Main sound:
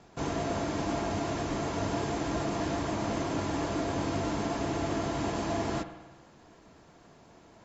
fan